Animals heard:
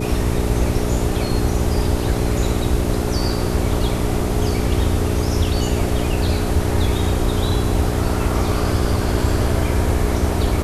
Gray Catbird